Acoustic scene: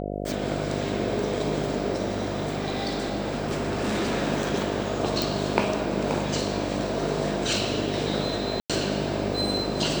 subway station